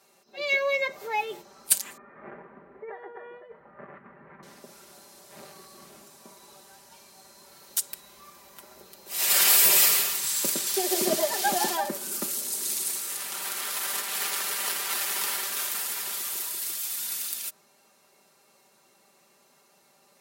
July 4th, sparklers, kids, fireworks
kids, sparklers, july-4